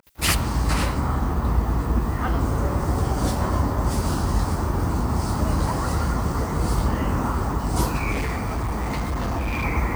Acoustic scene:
park